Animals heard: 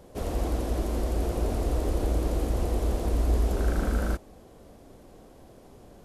Downy Woodpecker